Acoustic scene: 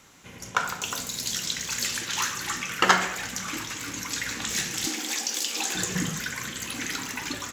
restroom